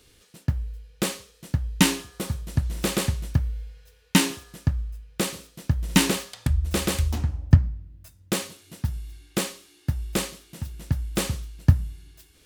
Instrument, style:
drum kit, funk